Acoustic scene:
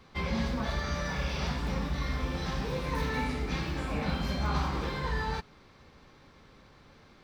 restaurant